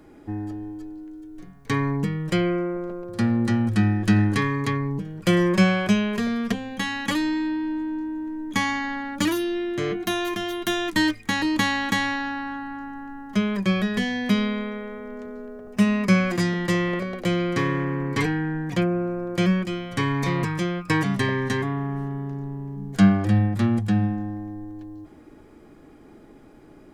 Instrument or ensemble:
acoustic guitar